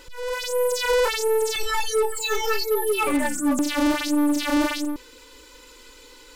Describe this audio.
Create a new audio track.
Generate > 5 Tone with parameters :
Sine, 261Hz, amplitude : 1, 5s
From 0.00s to 0.50s of the track, apply Fade In effect.
From 4.50s to the end of the track, apply Fade Out effect.
From 0.55s to 0.76s, apply a Phaser effect with parameters :
Stages : 7, LFO (Hz):2.4, LFO (Deg):0,Depth:226,Feedback:-100%
From 1.25s to 2s, apply a Phaser effect with parameters :
Stages : 17, LFO (Hz):3.6, LFO (Deg):340,Depth:255,Feedback:-90%
Change tempo -> Percent Change : 113.60
Change pitch -> From E to F;Semitones:24.59;From 245 To 1014.100;Percent Change:313.91;
Normalize.
Audacity, Phaser, Pitch, Sine, Tempo